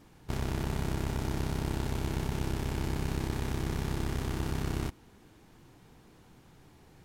A fart that I maked for my GBJam entry, Guac-A-Mole.